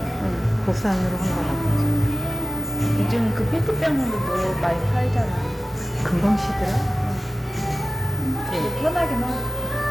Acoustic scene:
cafe